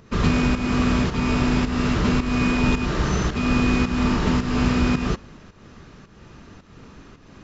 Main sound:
slide rail